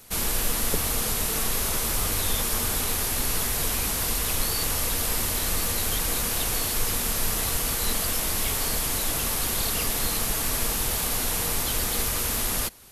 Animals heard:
Eurasian Skylark